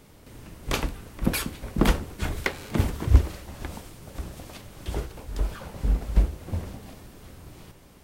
walk downstairs
A quick recording of a person walking down a double-flight of carpeted stairs. The recording was captured pretty clearly, despite my use of a cheap condenser mic for the recording.
downstairs, stairs, walk, down, recording